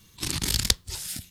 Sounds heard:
scissors, domestic sounds and home sounds